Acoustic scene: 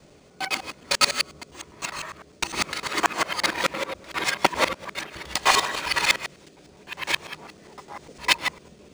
kitchen